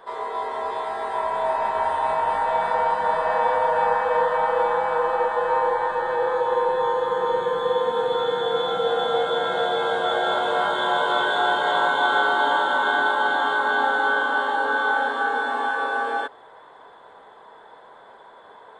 Long, anguishing sample, generated via computer synthesis. Perfect for sci-fi effects.